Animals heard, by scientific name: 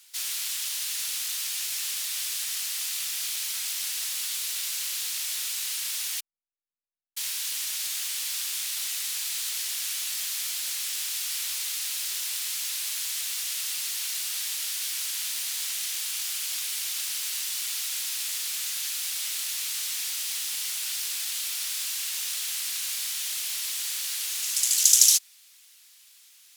Chorthippus biguttulus